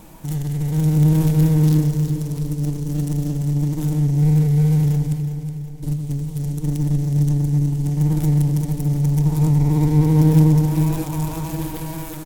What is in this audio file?
A large bumblebee recorded using a Sony PCM D50 with the built-in mics.